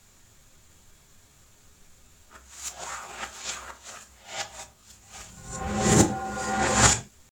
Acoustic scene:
restroom